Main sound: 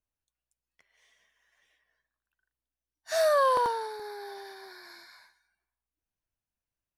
sigh